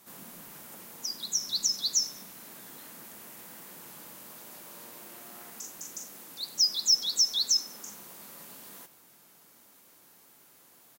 Natural ambiance with singing birds, buzzing insects. Recorded at 1000 m above the sea on Sierra de las Nieves Natural Park, near Ronda (S Spain) during an unusually warm autumn. Sennheiser MKH60 + MKH30 into Shure FP24 preamplifier, PCM M10 recorder. Decoded to Mid-side stereo with free Voxengo VST plugin
south-spain, autumn, forest, field-recording, ambiance, birds, mountains, nature, insects